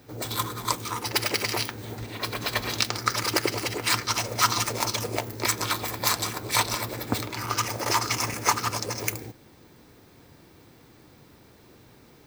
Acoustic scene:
restroom